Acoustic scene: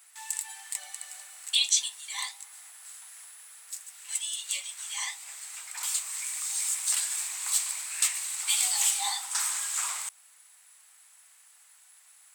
elevator